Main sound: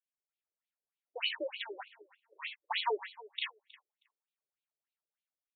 laughter